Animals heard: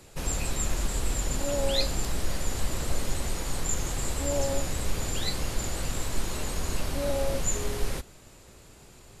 Azara's Spinetail, Scrub Tanager, unidentified bird